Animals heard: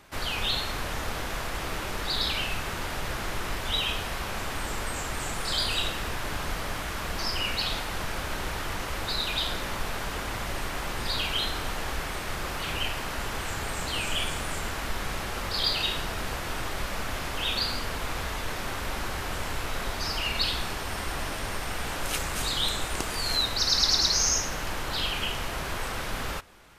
Black-throated Blue Warbler, Blackburnian Warbler, Red-eyed Vireo